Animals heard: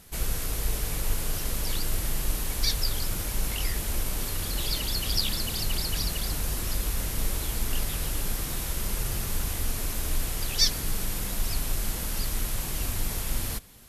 Eurasian Skylark, Hawaii Amakihi